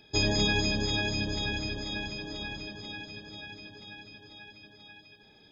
Natty's Ident (80s logo sting)
This is my take on a forum sample request.
Using physical instruments, I've used an old Elka X605 organ to make the bright main dah deh dip sound, and part of the bass. Also deep down, there's the warm choir of a Roland VP-330 hiding down there, to give it that authentic 80s feel. The rest of the sounds were made with a modern digital workstation keyboard.
80s, ident, intro, logo, sting, synth